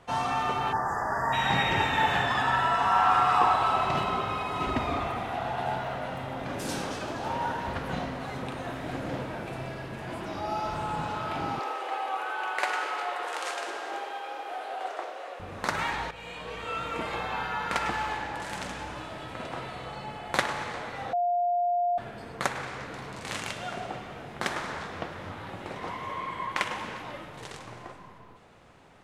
New Year's Fireworks Crowd
Apartment street party revelers celebrate the new year, watching the Auckland Sky Tower fireworks display.
year, drunk, new, crowd, happy, fireworks, cheers